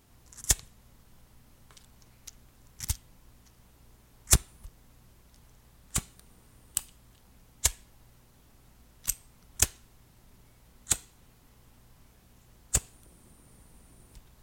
Flicking my bic recorded with laptop and USB microphone in the bedroom.
bedroom, lighter, foley, noises, flick, flint